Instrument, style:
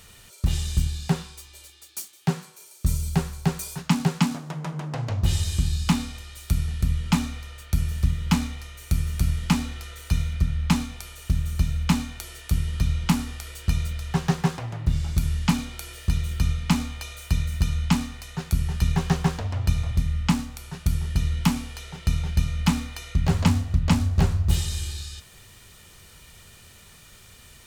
drum kit, rock